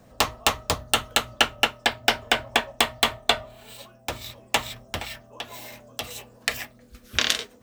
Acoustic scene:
kitchen